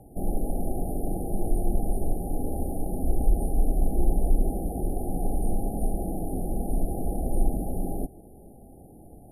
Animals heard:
Rufous-collared Sparrow